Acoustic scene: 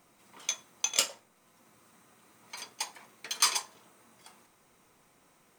kitchen